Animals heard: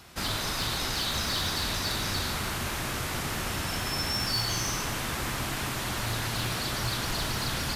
Black-throated Green Warbler, Ovenbird